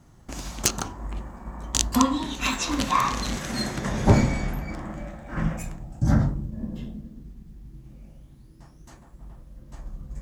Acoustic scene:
elevator